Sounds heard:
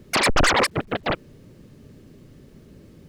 scratching (performance technique), musical instrument, music